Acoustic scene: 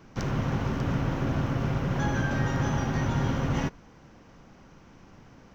bus